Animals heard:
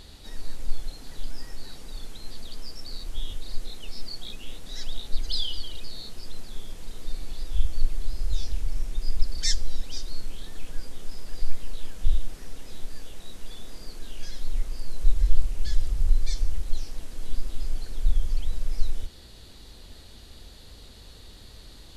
Eurasian Skylark, Hawaii Amakihi